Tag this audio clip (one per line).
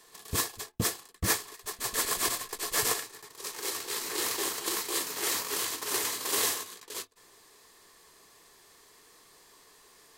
game
glass
rhythm
mancala
swirl
metal
clatter